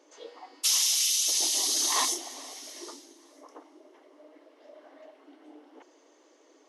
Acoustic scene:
bus